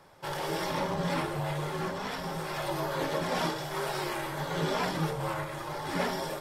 Sound of the leather of the hand drum.Recorded with a Zoom H1.
drum, hand, stick